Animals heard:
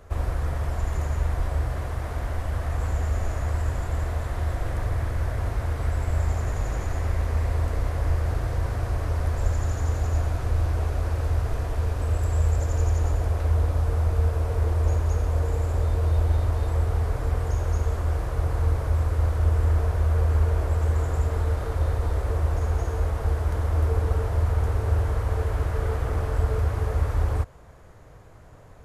Black-capped Chickadee